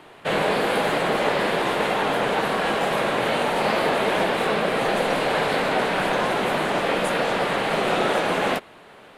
Large crowd from above stereo
A clean raw stereo recording of about a thousand people chatting with each other. No distinct dialogue. Recorded in stereo on an H4n. The microphone was positioned about 20 feet above and to the side of the crowd. Recorded in a big space with huge ceilings--would be suitable for a theatre, auditorium, rally, sports game, etc., but an experienced editor might be able to make this into an outdoor scene as well. There might be minimal handling noise.
ambiance, ambience, auditorium, Crowd, field-recording, hall, indoor, indoors, inside, people, stereo, talking, theatre, voices